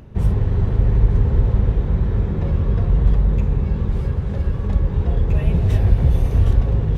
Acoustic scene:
car